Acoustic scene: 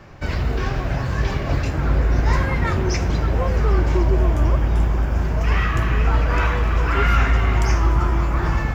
park